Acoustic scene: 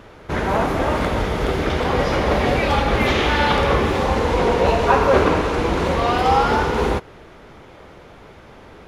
subway station